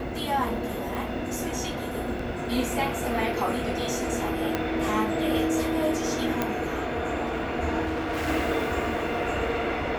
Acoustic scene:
subway